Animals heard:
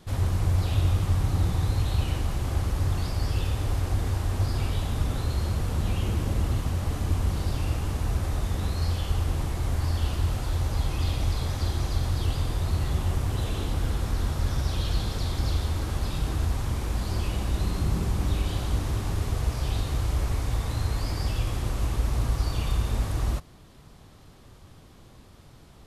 Eastern Wood-Pewee, Ovenbird, Red-eyed Vireo